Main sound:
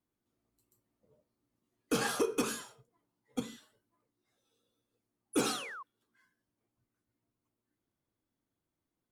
cough